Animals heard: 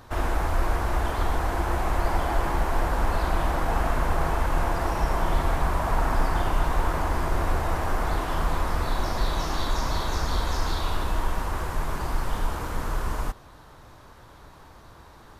Ovenbird, Red-eyed Vireo